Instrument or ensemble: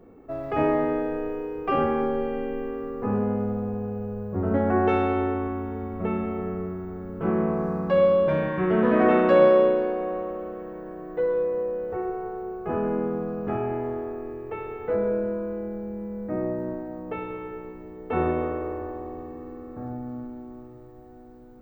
solo piano